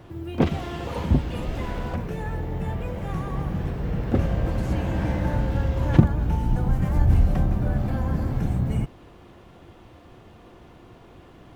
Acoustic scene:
car